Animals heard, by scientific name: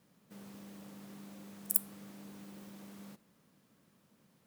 Parasteropleurus martorellii